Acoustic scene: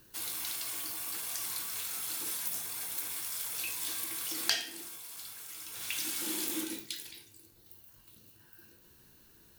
restroom